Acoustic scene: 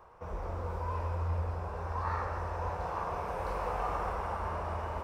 residential area